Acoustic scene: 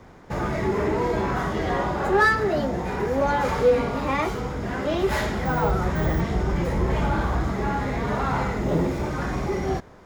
crowded indoor